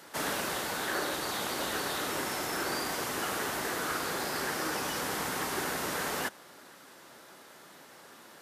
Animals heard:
Black-throated Green Warbler, Northern Parula, Ovenbird